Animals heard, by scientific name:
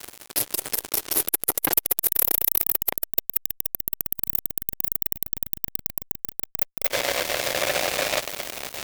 Isophya rectipennis